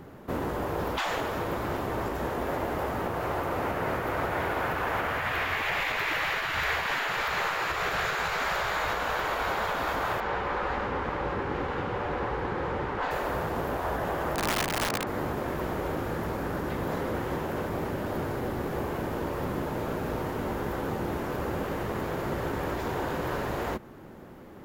Street atmosphere 08-2015
Evening city atmosphere. Recorded with iMic software.